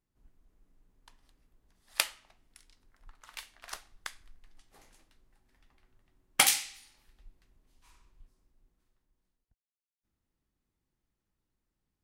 loading and shooting with an air gun